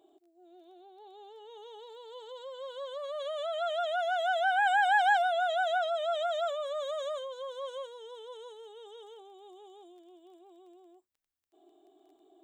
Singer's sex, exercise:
female, scales